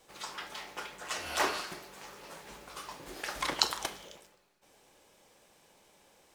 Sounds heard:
dog, domestic animals and pets, animal